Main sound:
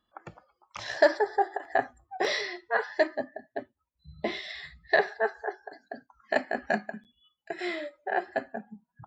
laughter